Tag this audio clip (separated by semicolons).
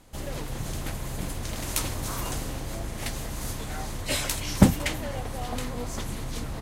ambience; bus; field-recording; public; transportation